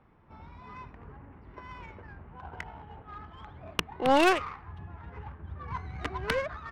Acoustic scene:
park